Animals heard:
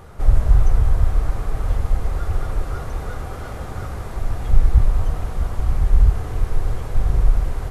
American Crow, Downy Woodpecker